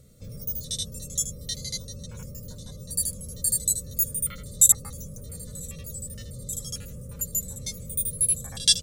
cinestory9shipbridge2
ambience, ambient, atmosphere, background, bridge, dark, deep, drive, drone, effect, electronic, emergency, energy, engine, future, futuristic, fx, hover, impulsion, machine, noise, pad, Room, rumble, sci-fi, sound-design, soundscape, space, spaceship, starship